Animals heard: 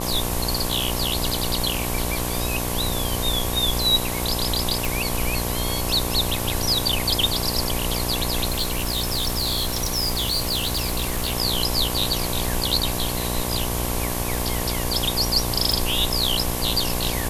Eurasian Skylark